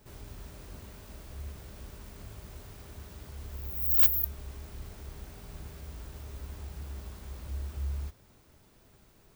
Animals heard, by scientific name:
Poecilimon artedentatus